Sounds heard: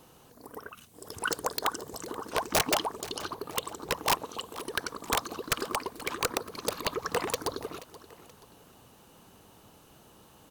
liquid